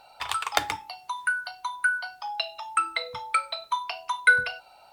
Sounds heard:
keyboard typing, phone ringing